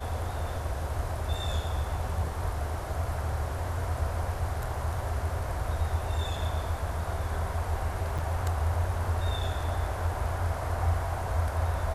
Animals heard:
Blue Jay